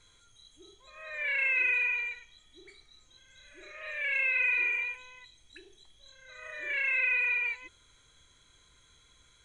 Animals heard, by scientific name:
Adenomera diptyx, Leptodactylus labyrinthicus, Physalaemus albonotatus